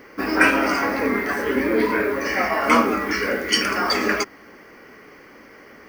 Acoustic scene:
restaurant